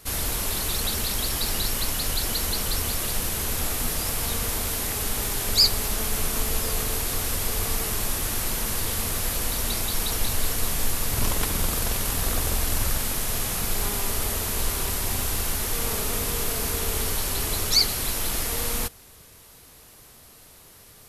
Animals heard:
Hawaii Amakihi